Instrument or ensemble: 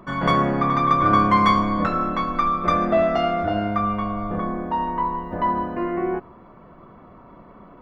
solo piano